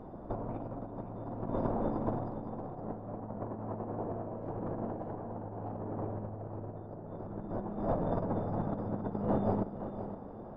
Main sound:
helicopter